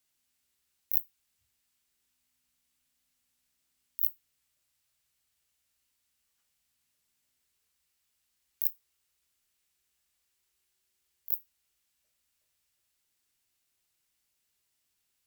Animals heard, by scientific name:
Phaneroptera nana